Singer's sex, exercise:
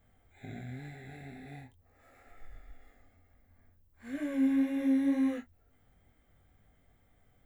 male, long tones